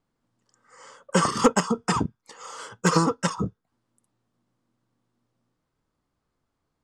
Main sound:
cough